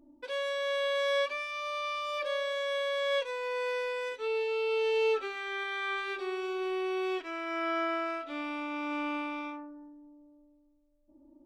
Violin - D major
Part of the Good-sounds dataset of monophonic instrumental sounds.
instrument::violin
note::D
good-sounds-id::6278
mode::major
Dmajor, good-sounds, neumann-U87, scale, violin